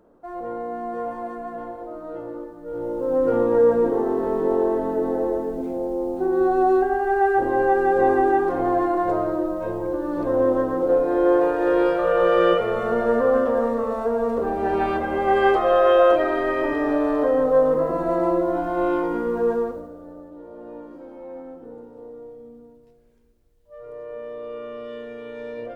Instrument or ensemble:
wind octet